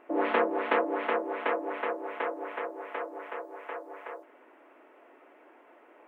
Psychedelic Chord Stab C
Chord stab useful for any trippy tunes